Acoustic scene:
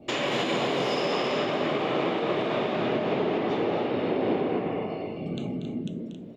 subway station